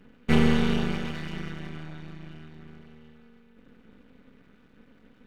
7 ca chord
a sharp hit with decay
chords, hits, samples, one, sounds, synth